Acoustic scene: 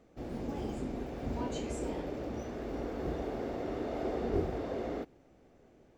subway